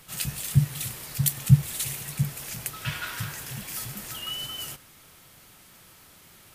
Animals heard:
Blue-naped Mousebird